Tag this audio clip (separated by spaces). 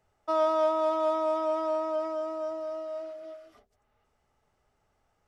vst sampled-instruments woodwind saxophone baritone-sax jazz sax